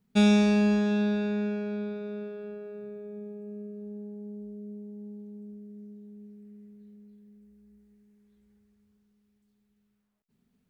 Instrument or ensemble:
harpsichord